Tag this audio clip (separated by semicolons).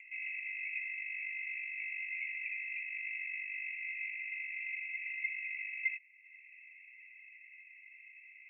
fridge; cold; refrigerator; old